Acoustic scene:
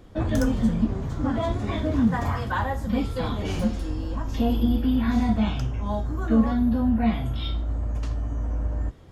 bus